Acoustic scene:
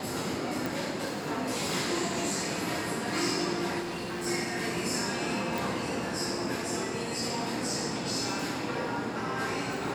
restaurant